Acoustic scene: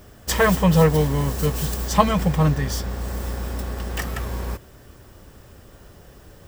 car